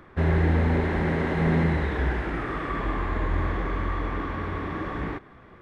2 08 train leaves
The sounds of a railway station announcer and a train leaving the station. Minidisc recording at Doncaster station, Yorkshire, England.
ambience, field-recording, platform, railway, station, station-announcement, train